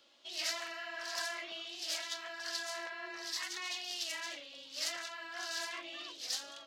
Nira's Song number 7 from the "Kayapo Chants". Group of female Kayapó native brazilian indians finishing the ritual of the warrior, in "Las Casas" tribe, in the Brazilian Amazon. Recorded with Sound Devices 788, two Sennheiser MKH60 in "XY".
amazon, brasil, brazil, caiapo, chant, female-voices, field-recording, indian, indio, kayapo, music, native-indian, rainforest, ritual, tribal, tribe, tribo, voice